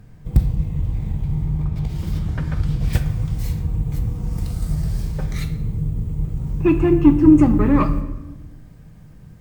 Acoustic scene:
car